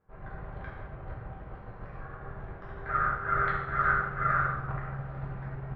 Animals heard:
American Crow, Red-bellied Woodpecker, Wood Duck